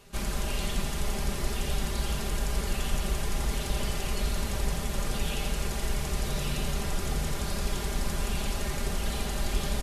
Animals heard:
Red-eyed Vireo